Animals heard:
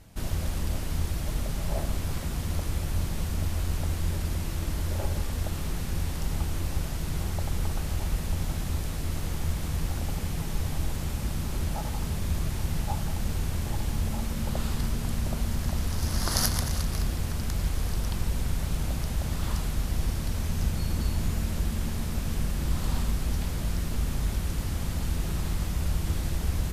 Black-throated Green Warbler